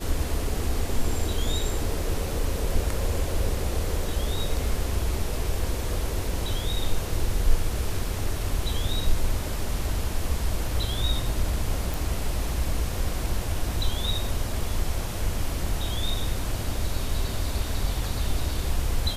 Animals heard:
Cedar Waxwing, Ovenbird, Yellow-bellied Flycatcher